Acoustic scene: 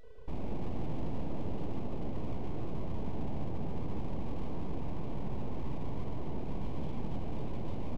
street